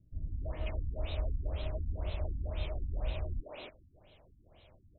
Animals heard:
Veery